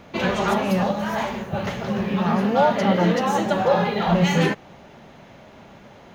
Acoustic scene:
crowded indoor